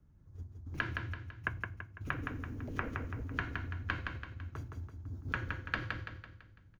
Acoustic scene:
kitchen